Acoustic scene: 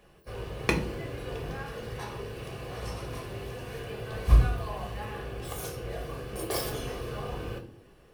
restaurant